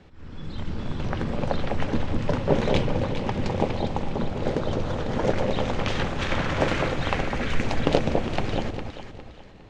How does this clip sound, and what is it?
Car driving sounds